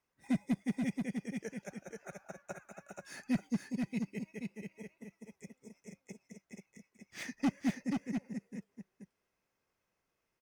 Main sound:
laughter